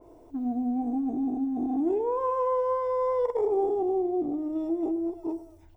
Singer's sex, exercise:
male, long tones